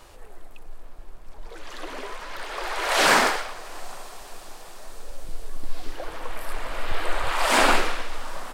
West Voe beach 2
The sea at West Voe Beach in Shetland, recorded in May 2019.